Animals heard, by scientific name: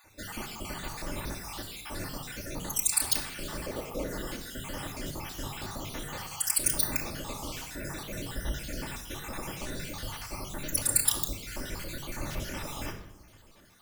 Poecilimon paros